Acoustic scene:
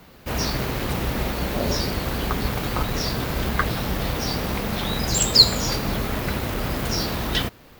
park